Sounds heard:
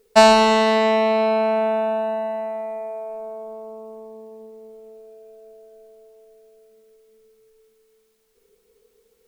keyboard (musical), musical instrument, music